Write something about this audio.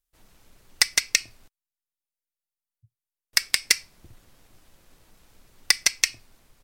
A Spanish castanets recording with noise removal after selecting a noise profile. At the end, a fade out.